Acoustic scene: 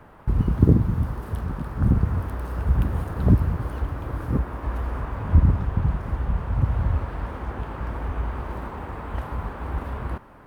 residential area